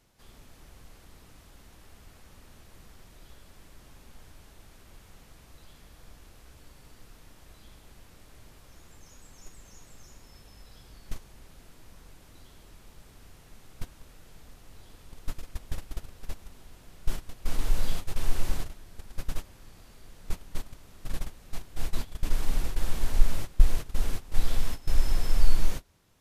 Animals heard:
Black-and-white Warbler, Black-throated Green Warbler, Yellow-bellied Flycatcher